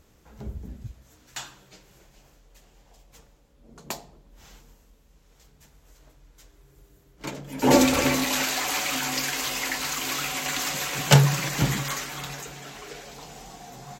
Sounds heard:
door open close, light switch, toilet flushing